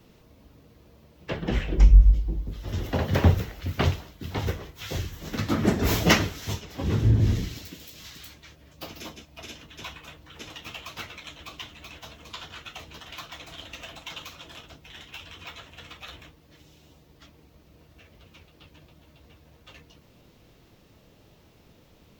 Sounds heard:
door open close, footsteps, keyboard typing